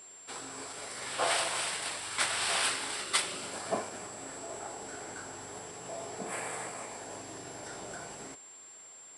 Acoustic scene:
elevator